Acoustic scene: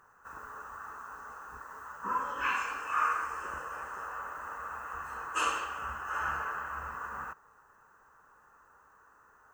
elevator